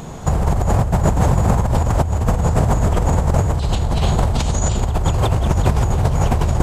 bidding the birds farewell
Leaving the birds while recording made during early morning walk through a nature trail with the Olympus DS-40/Sony Mic.